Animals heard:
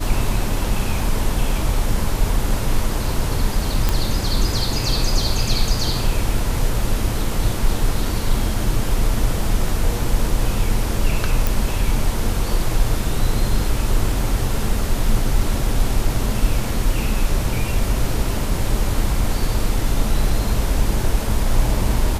American Robin, Eastern Wood pewee, Ovenbird